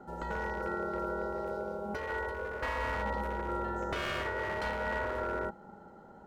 wind chimes birds squirrel
I recorded this at sunrise in a breeze with a digital recorder close the tubular bells of a large wind chime, about 4 to 5 feet, you can hear birds in the background, a squirrel was close by cracking nuts, minimal background noise. Request a loop if you want to use this for meditation.
bells, relaxing, meditation, windchimes, relaxation